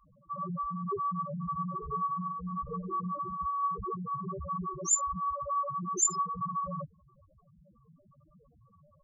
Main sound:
slide rail